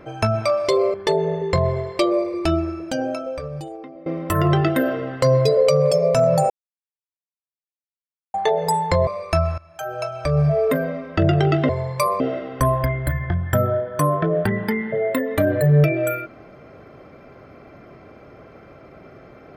A loop from a Classical piece I composed for my Grandchildren Alice and Alexander. It is how I remember the feeling of that first fresh snowfall in upstate New York.
130, BPM, C, Classical, C-Major, loop, major, percussive